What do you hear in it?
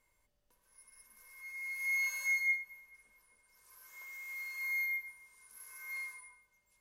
Flute Play C - 10
Recording of a Flute improvising with the note C
Flute, Instruments